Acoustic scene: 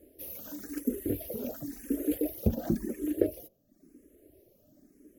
kitchen